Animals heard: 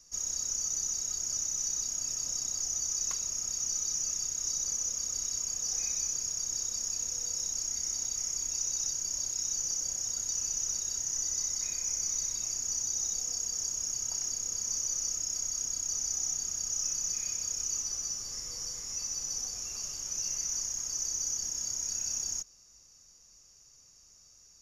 Black-faced Antthrush, Gray-fronted Dove, Great Antshrike, Hauxwell's Thrush, unidentified bird